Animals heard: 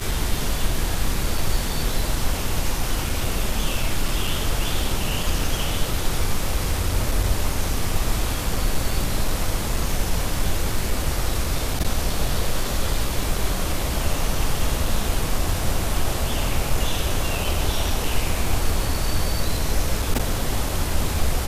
Black-throated Green Warbler, Scarlet Tanager